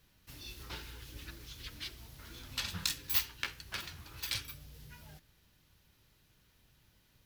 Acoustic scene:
restaurant